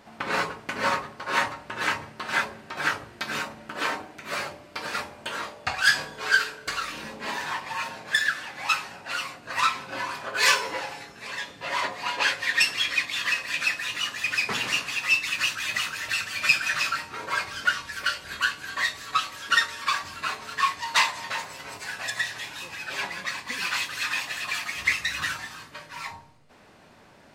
Filing Hand Aluminium 8mm thk 1
Hand filing 8mm thick aluminium panel
metal, Metallic, Factory, field-recording